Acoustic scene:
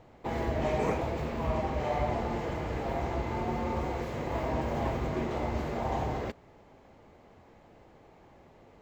subway station